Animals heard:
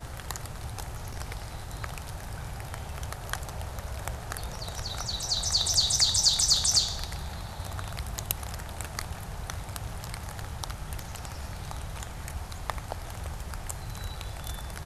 Black-capped Chickadee, Ovenbird